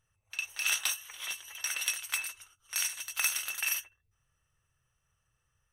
Rattling Crockery 1
Unprocessed recording of small plates rattling.
crockery, porcelain, glass, rattle, rattling, plates, cups